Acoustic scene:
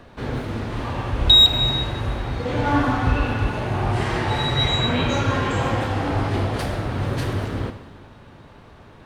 subway station